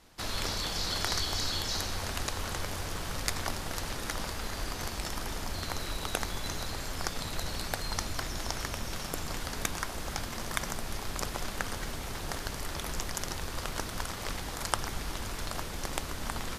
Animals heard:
Ovenbird, Winter Wren